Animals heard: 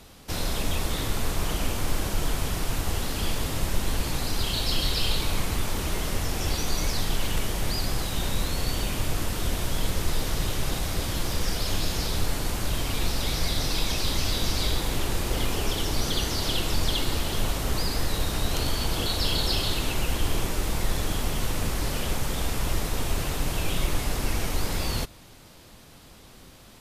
Chestnut-sided Warbler, Eastern Wood pewee, Mourning Warbler, Ovenbird, Red-eyed Vireo